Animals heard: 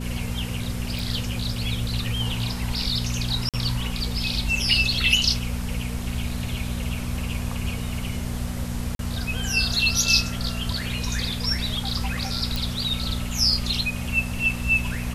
Brimstone Canary, Slate-colored Boubou, Sulphur-breasted Bushshrike